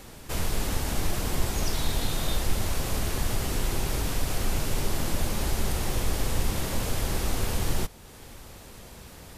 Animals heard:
Black-capped Chickadee